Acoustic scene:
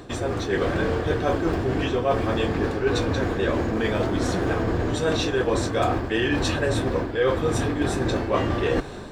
bus